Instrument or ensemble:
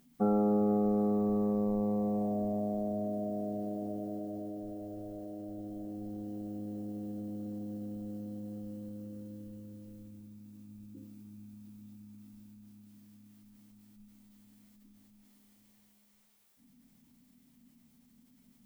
folk harp